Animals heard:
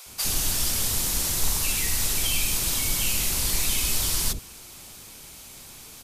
American Robin, Black-throated Blue Warbler